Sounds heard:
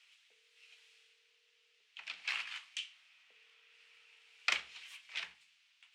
phone ringing, window open close